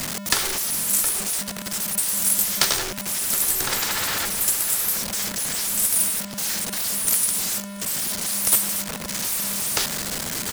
I drop some coins on a metallic surface, move them, do things to them, unspeakable things.
Recorded with Zoom H2. Edited with Audacity.
bash, bashing, crash, drop, fall, falling, metallic, metals, money, nickle, pling, rolling, smash, zoom, zoom-h2